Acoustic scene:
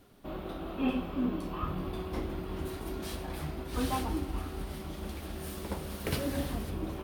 elevator